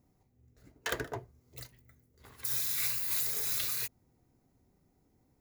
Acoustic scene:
kitchen